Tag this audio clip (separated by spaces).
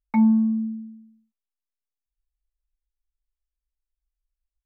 marimba percussion instrument wood